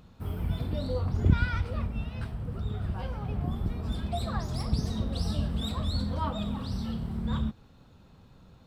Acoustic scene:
park